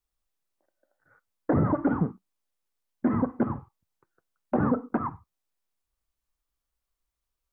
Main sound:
cough